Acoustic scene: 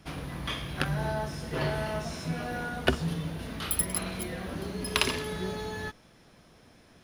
restaurant